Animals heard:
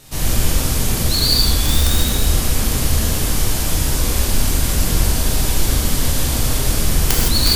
Eastern Wood pewee